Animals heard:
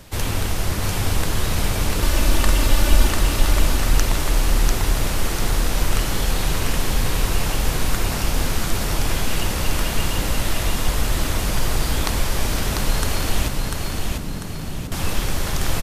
Black-throated Green Warbler, Unknown